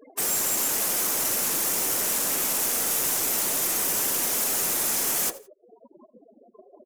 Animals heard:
Golden-crowned Kinglet